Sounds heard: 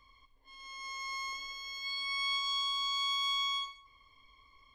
bowed string instrument, musical instrument, music